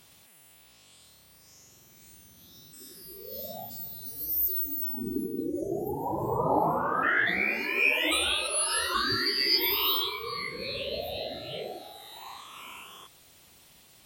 Fun with Bitmaps & Waves! Sweet little program that converts bitmap photos into sound! Added some reverb and stereo effects in Ableton.